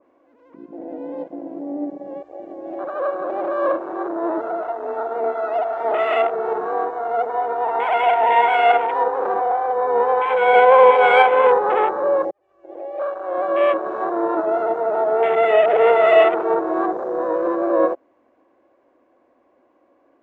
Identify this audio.
Warped Melody
Reversed melody heavily processed on cassette tape.
analog, cassette, electronic, melody, music, old, ominous, retro, strange, synth, tune, warp, warped, weird